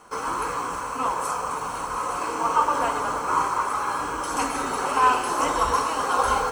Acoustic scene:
subway station